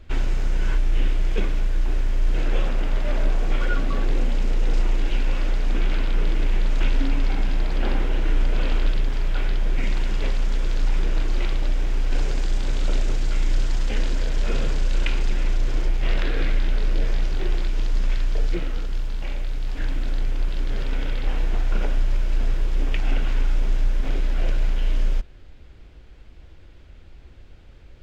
Old Radio Speech Background FF124
Background noise for an old radio broadcast speech
Background-noise, broadcast, radio